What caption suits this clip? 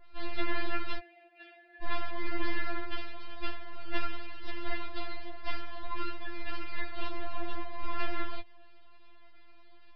hindu prayers singing ritual songs in the temple (Pūjā)
Prayers singing in Varasiddhi Vinayakar Temple, Darasuram.
ZoomH2N _ MS side
Name me if You use it:
Tamás Bohács
chant, clap, crowd, ecstasy, folklore, hindu, india, j, mantra, p, pray, prayer, religion, religious, singing, temple